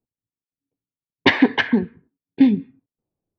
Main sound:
throat clearing